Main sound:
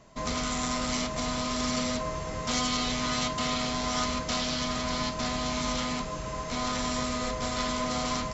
slide rail